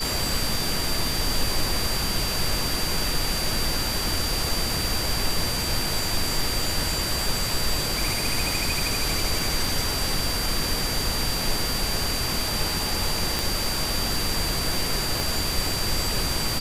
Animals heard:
Golden-crowned Kinglet